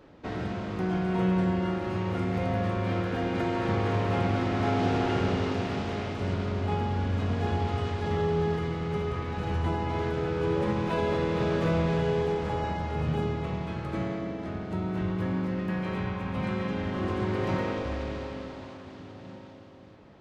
Beach Piano
beach, Cinematic, Film, Keys, Love, Movie, Music, Ocean, Peaceful, Piano, Sea, shore, Sound, Travel, Waves